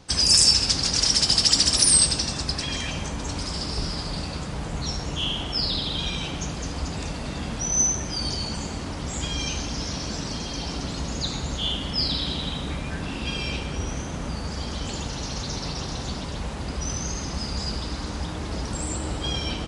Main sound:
bird chirp